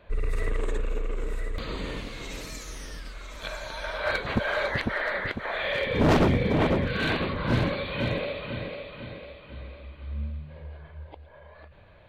Scary Demon Haunting Sound - Adam Webb - Remix 4
As an edit, full credit should go to SoundBible and Adam Webb.
creepy, demon, evil, Halloween, haunted, haunting, possessed, scare, scary